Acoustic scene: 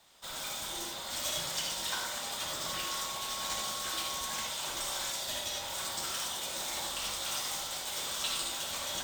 restroom